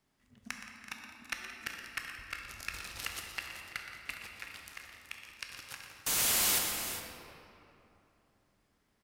French students from La Roche des Gr&es; school, Messac used MySounds to create this composition.